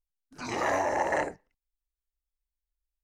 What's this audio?
A mutant screams in pain, or because it is dying?
scary, mutant, vocal, dying, scream, death, pain, zombie, horror, monster